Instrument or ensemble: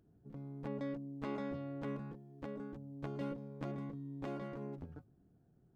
acoustic guitar